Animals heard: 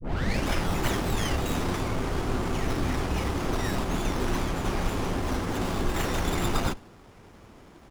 House Wren, Rufous-collared Sparrow